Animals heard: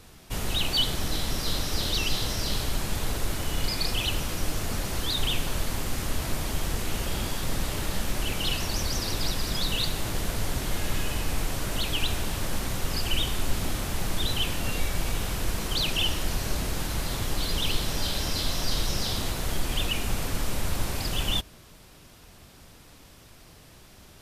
Black-and-white Warbler, Chestnut-sided Warbler, Eastern Wood pewee, Ovenbird, Red-eyed Vireo, Wood Thrush